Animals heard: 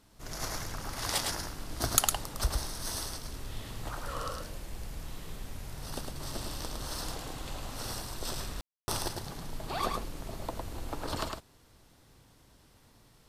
Red Squirrel